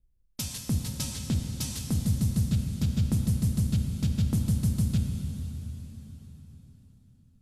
new short mixbeat recorded from rise track, oryginal beat links below:
loop, 100-bpm